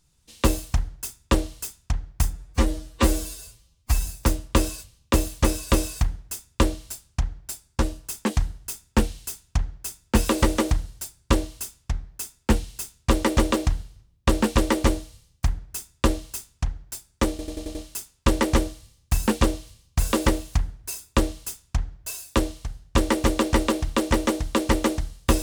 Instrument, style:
drum kit, rock